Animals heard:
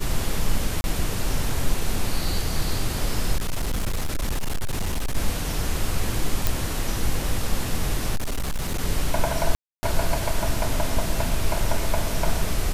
Black-throated Blue Warbler, Yellow-bellied Sapsucker